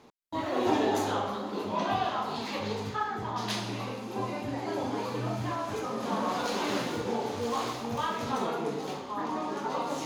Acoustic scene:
cafe